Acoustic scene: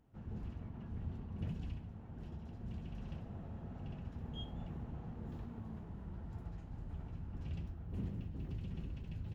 bus